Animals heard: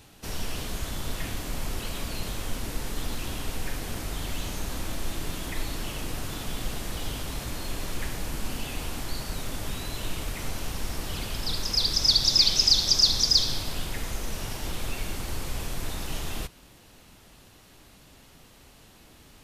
Black-capped Chickadee, Eastern Wood pewee, Ovenbird, Red-eyed Vireo